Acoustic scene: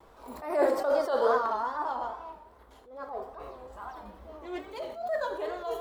park